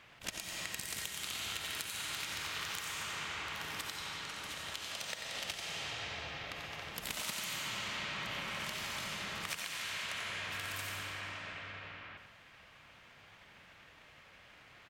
rocks falling in cave
OWI, cave, rocks-falling, film